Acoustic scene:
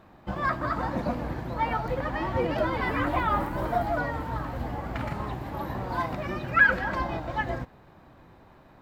park